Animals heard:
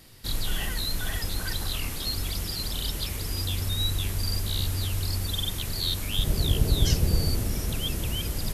Erckel's Francolin, Eurasian Skylark, Hawaii Amakihi